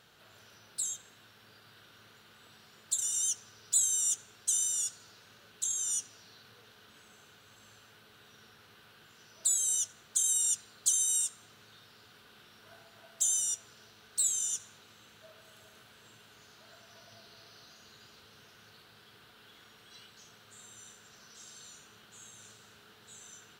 blue-gray gnatcatcher
A blue-grey gnatcatcher in my backyard this evening.
Alabama, animals, bird, birding, birds, birdsong, Blue-gray, blue-grey, close, direct, evening, field-recording, forest, gnatcatcher, high, nature, pitch, recordist, singing, small, spring, summer, tiny, USA, very, vocal, vocalizing